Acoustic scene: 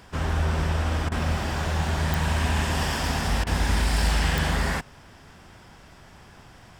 street